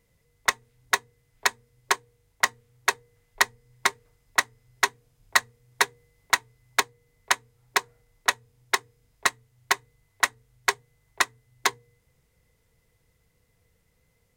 20060802.120.BPM.closet
sound of my metronome, at 120 BPM inside a closet full of clothing. This is a common metronome with plastic case, around 25 yrs old. For some reason it makes no noise at at all when you wind it up. Rode NT4 > MZ-N10 MD